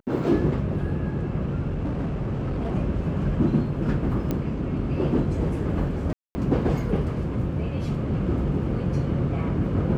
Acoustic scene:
subway